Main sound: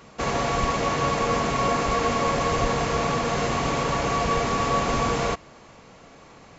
fan